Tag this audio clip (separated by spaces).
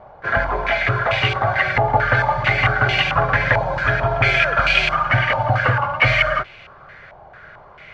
Java Rajiwali drums Busking jaya pendopo xylophone Asia field-recording contemporary Jogja kendang sekaa karawitan street-performance Yogyakarta kebyar swara hit percussion